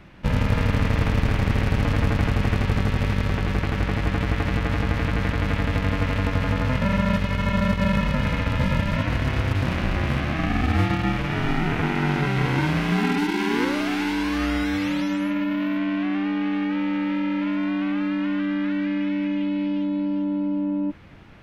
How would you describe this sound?
Digital Headspin
Digital, Fuzz